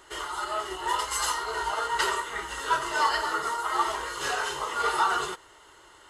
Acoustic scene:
crowded indoor